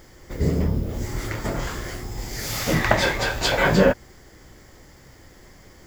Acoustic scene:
elevator